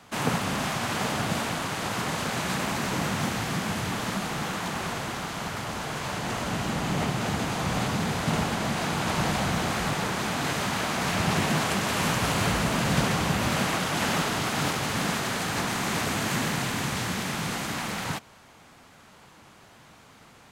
Waves On Rocks Tasmania
Recording of small waves breaking on a rocky shore. Recorded from about 40 meters from the water. The frequency of the waves was such that there is no clear wave-to-wave sound, although the crashes can be heard they rise out of the general mash of sound.
beach, ocean